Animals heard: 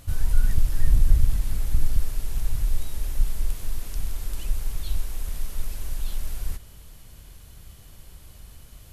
Erckel's Francolin